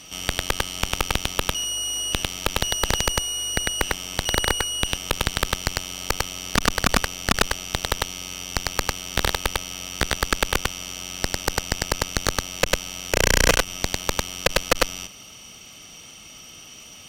Keyboard operating sounds
When you sit hammering on your keyboard, be glad you don't 'hear' all that chat between keyboard and computer. In reality, it's about very fast electrical signals, which you don't hear, but can study on a scope or freq analyzer. I have transformed the signals so you can 'hear' what the keyboard says to computer.
computer, signals, keyboard, electric